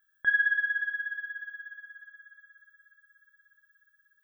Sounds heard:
piano, keyboard (musical), musical instrument, music